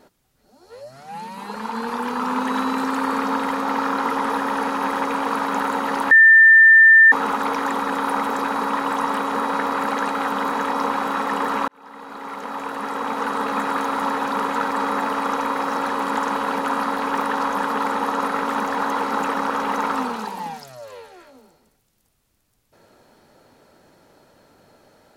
An electric foot massager. It makes a lot of small bubbles in a shallow pan of water. The electric motor makes a whine. For this sample the unit was remotely turned on and off, so there is no switch noise.